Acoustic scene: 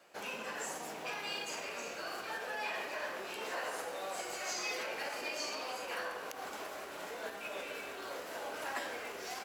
subway station